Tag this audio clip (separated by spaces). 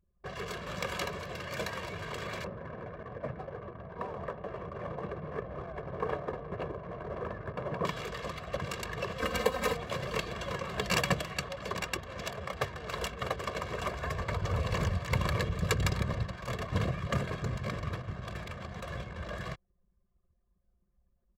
floors wood